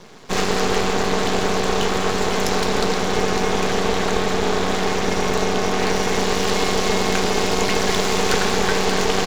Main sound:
pump